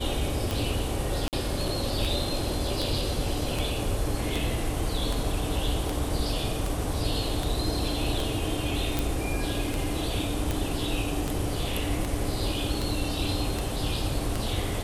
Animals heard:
Eastern Wood-Pewee, Red-eyed Vireo, Veery